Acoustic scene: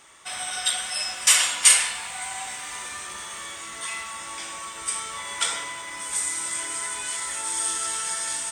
cafe